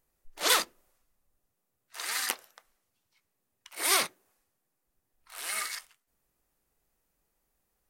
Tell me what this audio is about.
Elastic Key Ring
Key ring with retractable elastic pull cord
Zipper, Key-ring, Elastic